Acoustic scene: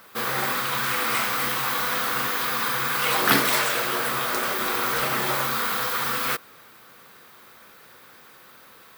restroom